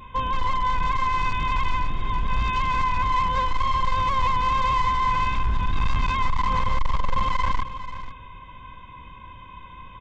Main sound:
mosquito